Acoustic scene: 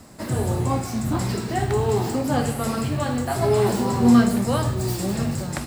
cafe